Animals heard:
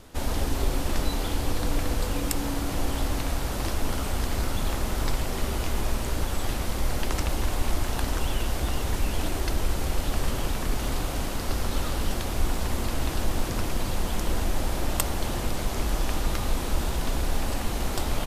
Red-eyed Vireo, Rose-breasted Grosbeak